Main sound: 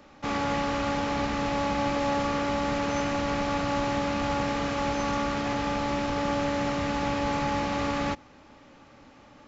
fan